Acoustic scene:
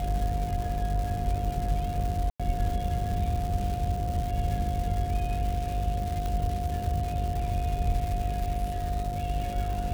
car